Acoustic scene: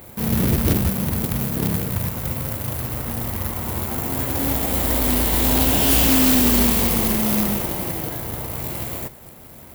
street